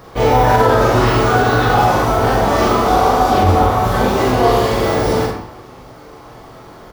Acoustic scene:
cafe